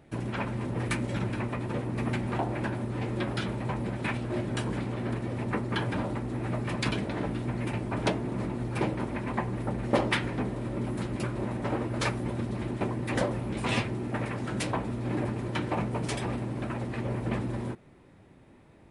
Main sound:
washing machine